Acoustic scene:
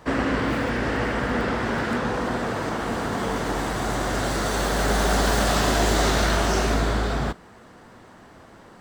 street